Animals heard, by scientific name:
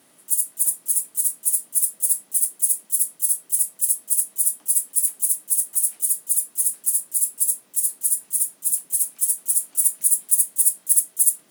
Liara magna